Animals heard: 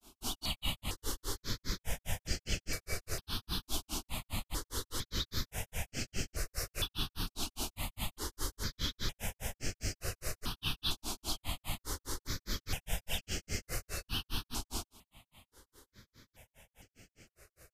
Ovenbird, Red-eyed Vireo